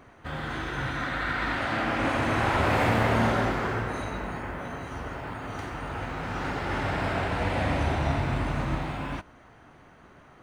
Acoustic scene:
street